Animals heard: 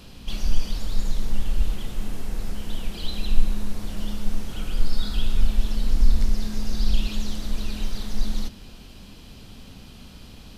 American Crow, Chestnut-sided Warbler, Ovenbird, Red-eyed Vireo